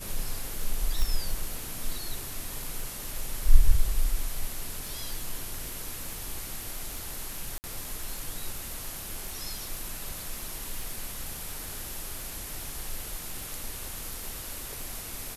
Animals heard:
Hawaii Amakihi